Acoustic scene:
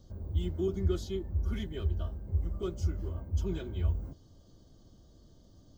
car